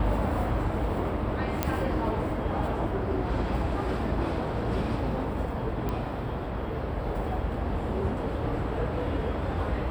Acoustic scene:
subway station